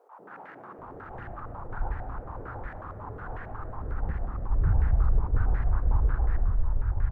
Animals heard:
American Crow